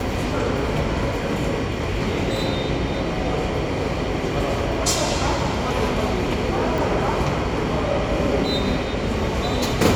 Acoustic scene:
subway station